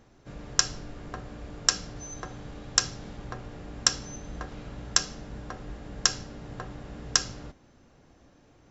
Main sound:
valve